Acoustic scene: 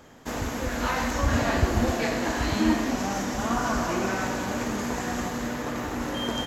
subway station